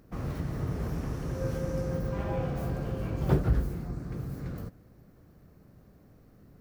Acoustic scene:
subway